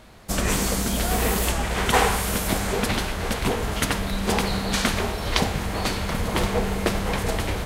Japan Tokyo Hamamatsuchou Train Trip 1
One of the many field-recordings I made in train stations, on the platforms, and in moving trains, around Tokyo and Chiba prefectures.
October 2016. Most were made during evening or night time. Please browse this pack to listen to more recordings.
announcement, announcements, arrival, beeps, depart, departing, departure, field-recording, footsteps, Japan, metro, platform, public-transport, rail, railway, railway-station, station, subway, Tokyo, train, train-ride, train-station, train-tracks, tram, transport, tube, underground